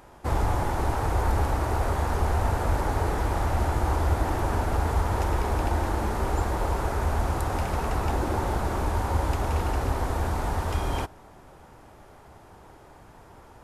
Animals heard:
Blue Jay